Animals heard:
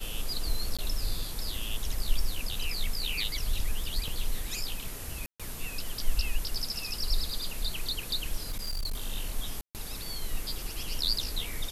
Eurasian Skylark